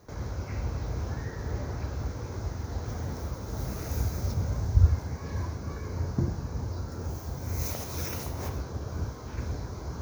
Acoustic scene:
park